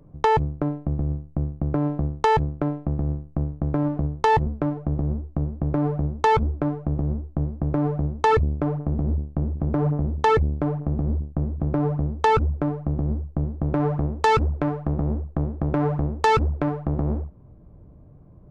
electro bass loop,
massive sound synth,